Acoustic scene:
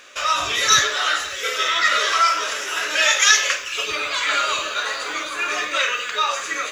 crowded indoor